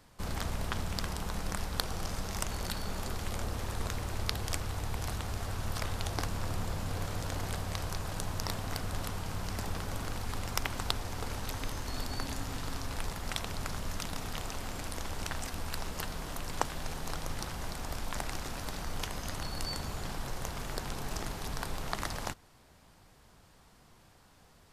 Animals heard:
Black-throated Green Warbler